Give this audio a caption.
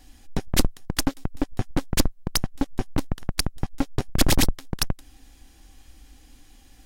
Mangled drum loop from a circuit bent kid's keyboard. This one is severely glitched in random places and doesn't loop quite right.